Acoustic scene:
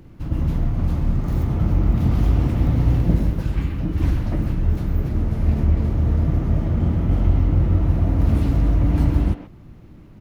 bus